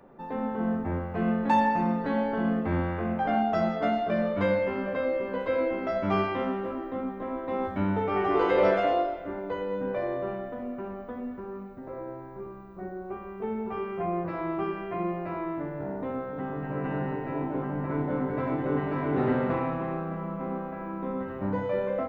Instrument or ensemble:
solo piano